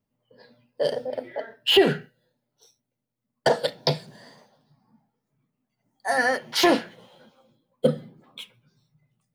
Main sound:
sneeze